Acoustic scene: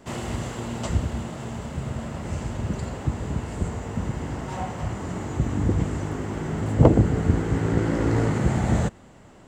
street